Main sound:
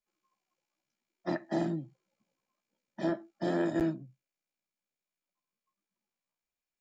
throat clearing